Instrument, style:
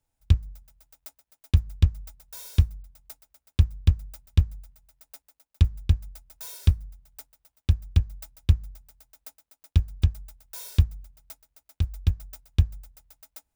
drum kit, funk